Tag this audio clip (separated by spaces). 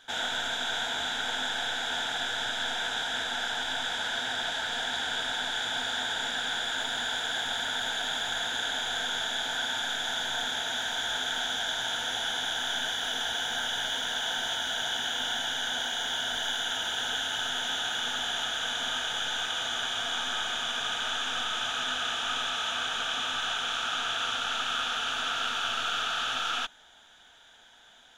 ambient drone reaktor soundscape space